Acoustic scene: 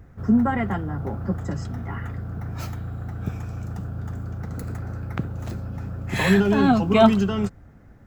car